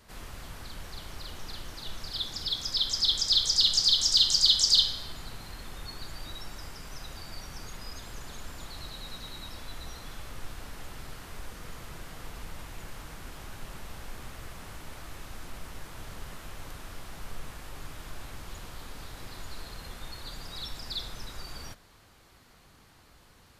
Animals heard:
Ovenbird, Winter Wren